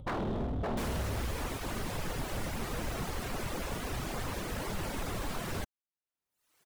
STAB 041 mastered 16 bit
An electronic effect sound, could be used as synthetic drum sound. Created with Metaphysical Function from Native
Instruments. Further edited using Cubase SX and mastered using Wavelab.
electronic, effect, percussion